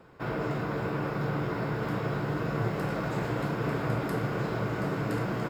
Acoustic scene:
elevator